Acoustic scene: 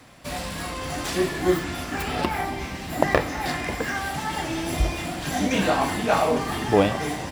restaurant